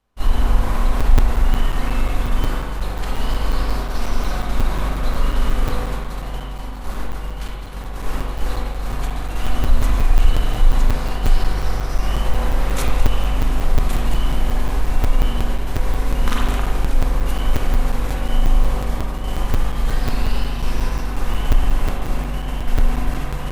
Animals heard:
Hermit Thrush, Northern Parula, Red Crossbill